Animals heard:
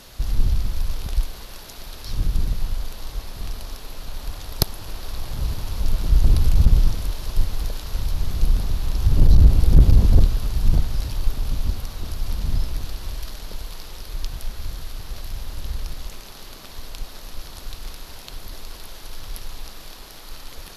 Hawaii Amakihi